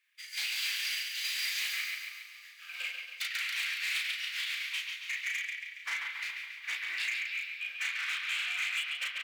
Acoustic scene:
restroom